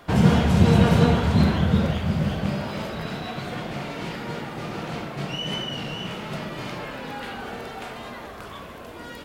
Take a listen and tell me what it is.
Explosions, football's chants in street celebration (in the Boca Juniors fan national day) (12-12-2012)
Street celebration for the Boca Juniors fans' national day (First celebration in December 12, 2012), in the center of Mendoza, Argentina. Explosions, football's chants, etc.
Festejo callejero por en día nacional del hincha de Boca Juniors (primera celebración 12-12-2012), en el centro de Mendoza, Argentina. Explosiones, cánticos de fútbol, etc.
soundscape, explosions, fuegos, ambient, cars, people, Boca, traffic, artificiales, horns, futbol, city, fireworks, crowd, soccer, field-recording, Celebration, street, ambience, noise